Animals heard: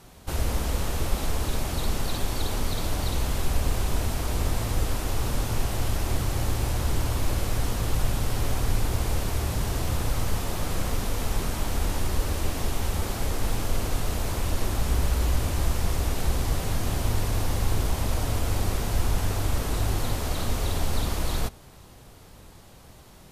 Ovenbird